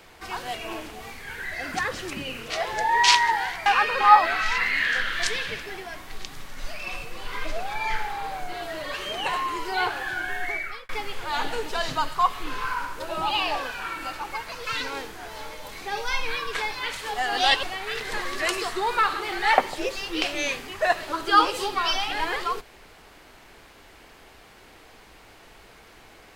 Children playing on a playground in a park (german and ohter languages)
Playground, children, german, outdoor, park, play, playing, playschool, sandbox, yard